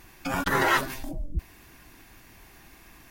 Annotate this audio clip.
Processed Balloon Sequence
Stroking a Balloon in various ways, processed.
alien, cat, noise